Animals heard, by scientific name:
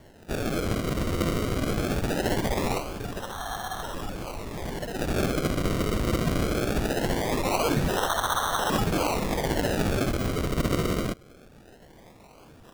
Leptodactylus latrans